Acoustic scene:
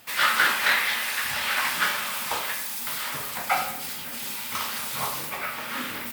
restroom